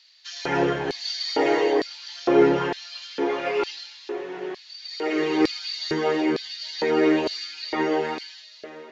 melodic sound for trance music